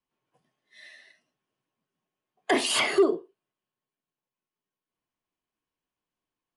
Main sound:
sneeze